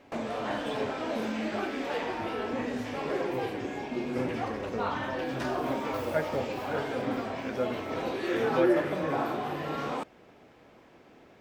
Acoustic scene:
crowded indoor